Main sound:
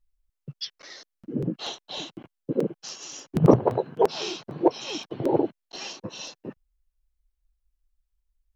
sniff